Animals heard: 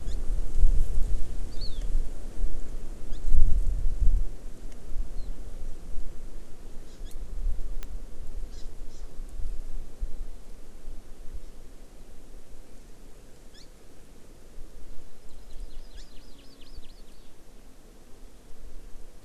Hawaii Amakihi